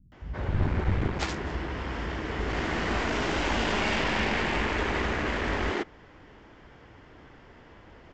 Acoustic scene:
street